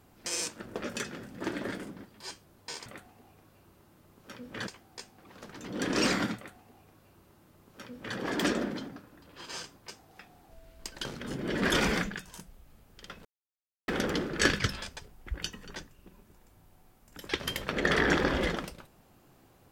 Office chair rolling on ground: This sound is of a wheeled office chair rolling fast and slowly on a hard floor. This sound consists of several one shot variations in one take. This sound was recorded with a ZOOM H6 recorder and a RODE NTG-2 Shotgun mic. No post-processing was added to the sound. The sound was recorded by someone sitting on a wheeled office chair and rolling it around on the floor in a small room as they are being recorded with a shotgun mic.